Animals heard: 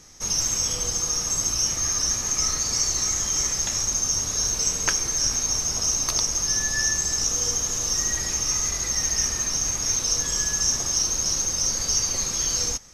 Black-faced Antthrush, Blue-gray Saltator, Cinereous Tinamou, Gray-fronted Dove, unidentified bird